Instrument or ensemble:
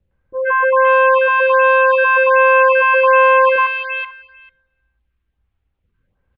accordion